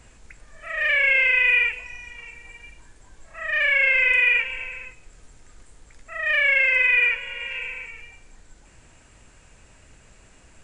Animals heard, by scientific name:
Leptodactylus podicipinus, Physalaemus albonotatus